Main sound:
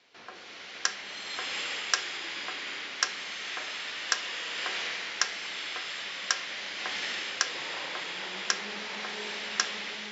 valve